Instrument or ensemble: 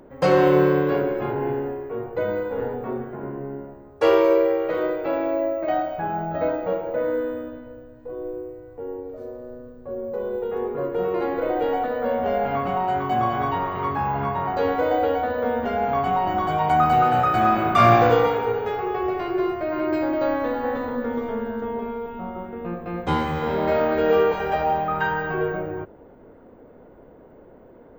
solo piano